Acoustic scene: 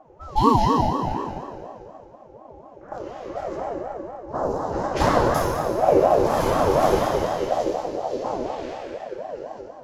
elevator